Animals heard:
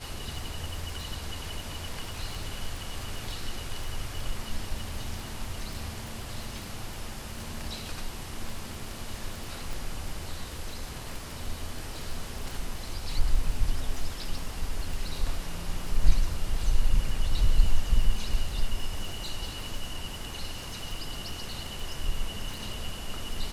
Black-headed Saltator, Rufous-capped Warbler